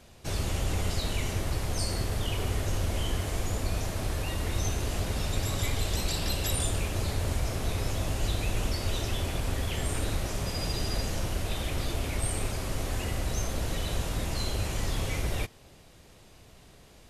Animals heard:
Gray Catbird, Hairy Woodpecker, Song Sparrow, unidentified bird